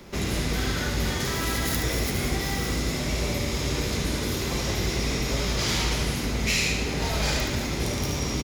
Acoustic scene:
cafe